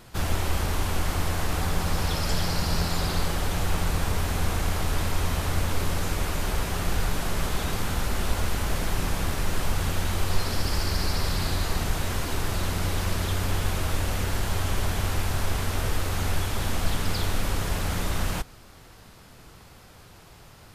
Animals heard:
Ovenbird, Pine Warbler